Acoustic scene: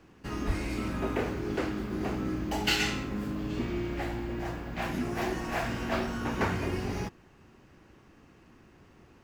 cafe